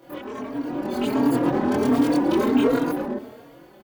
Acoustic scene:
car